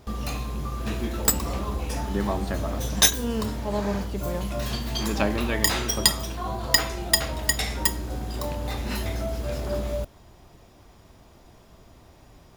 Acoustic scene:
restaurant